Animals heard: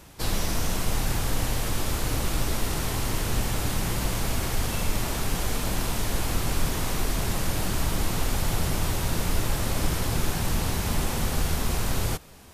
Black-throated Blue Warbler, Hermit Thrush